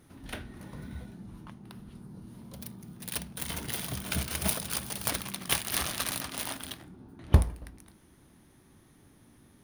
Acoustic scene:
kitchen